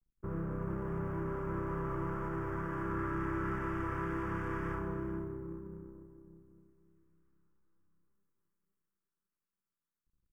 Bright riser
short riser made with vst & plugin, check the pack for other mood
fx, bright, texture, riser, soundeffect, rise, synth